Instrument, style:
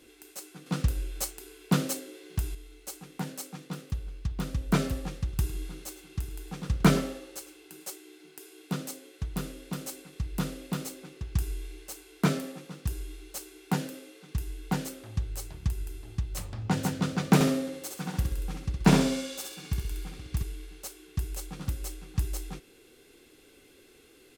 drum kit, jazz